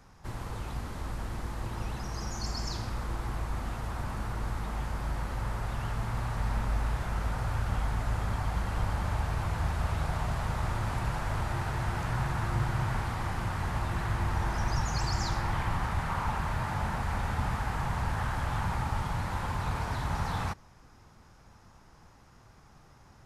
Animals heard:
Chestnut-sided Warbler, Ovenbird, Red-eyed Vireo, Song Sparrow